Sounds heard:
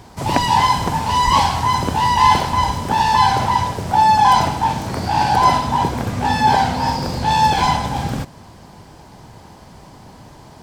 bird, wild animals, animal